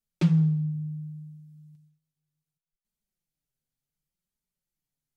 High Tom Of God Wet 008
pack, tom, drumset, kit, set, realistic, high, drum